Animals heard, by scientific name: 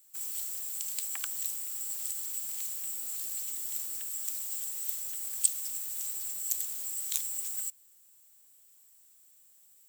Helicocercus triguttatus